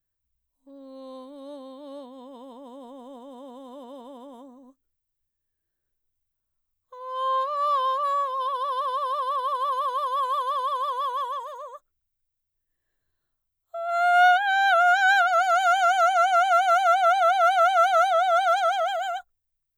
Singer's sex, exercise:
female, long tones